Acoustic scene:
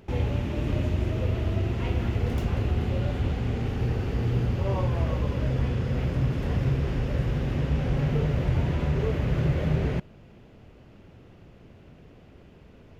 subway